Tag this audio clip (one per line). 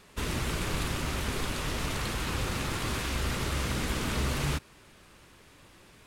rain
storm
thunders